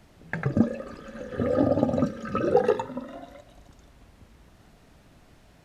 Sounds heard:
sink (filling or washing), domestic sounds and home sounds